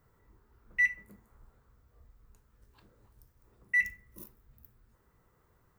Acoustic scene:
kitchen